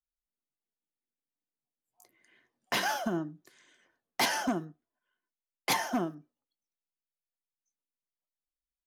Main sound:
cough